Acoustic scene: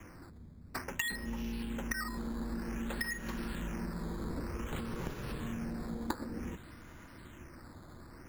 kitchen